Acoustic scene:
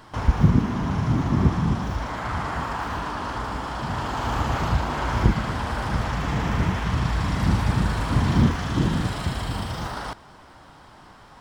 street